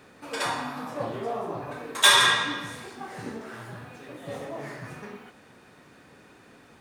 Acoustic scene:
crowded indoor